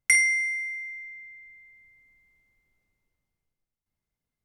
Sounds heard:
marimba and xylophone, mallet percussion, percussion, musical instrument, music